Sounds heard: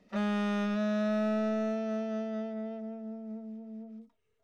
wind instrument and woodwind instrument, musical instrument, music